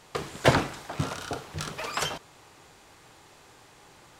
Screen Door Closing
Screen door on a front porch closings.
closing, door, Screen-Door